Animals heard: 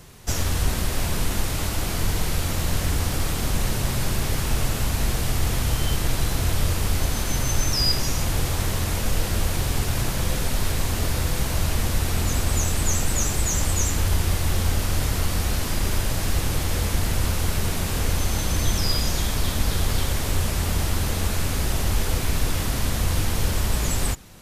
Black-and-white Warbler, Black-throated Green Warbler, Hermit Thrush, Ovenbird